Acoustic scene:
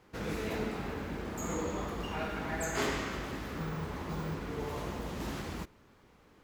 crowded indoor